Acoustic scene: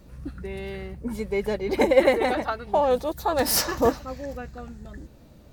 car